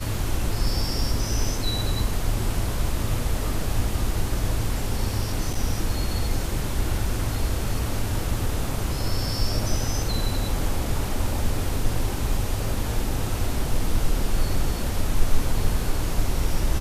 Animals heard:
Black-throated Green Warbler